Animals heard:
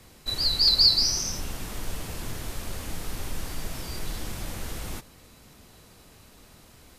Black-throated Blue Warbler, Hermit Thrush